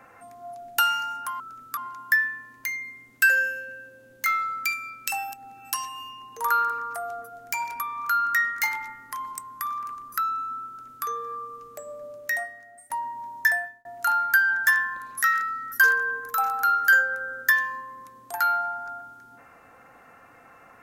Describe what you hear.
Small music box